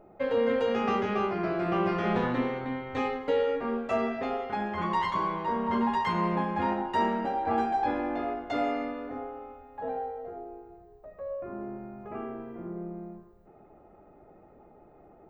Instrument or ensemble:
solo piano